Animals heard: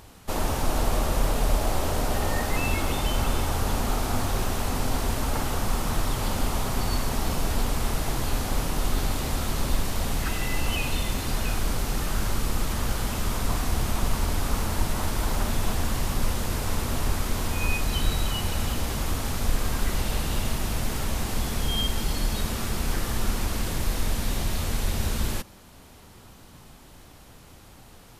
American Crow, Hermit Thrush, Red-winged Blackbird